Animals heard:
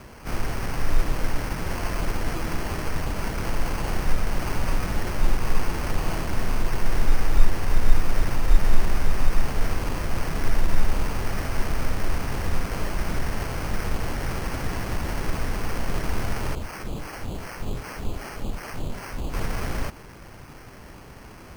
Golden-crowned Kinglet, Red-eyed Vireo